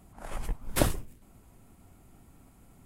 Jump, landing in snow02
Landing in the snow after a jump.
landing, snow, jump, frost, land, ice